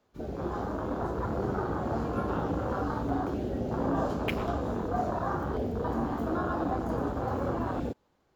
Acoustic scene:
restaurant